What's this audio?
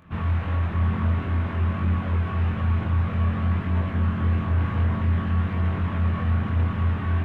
Unidentified signal (any radio operator in the room?)
unidentified, electronic, dxing, shortwave, radio, static, noise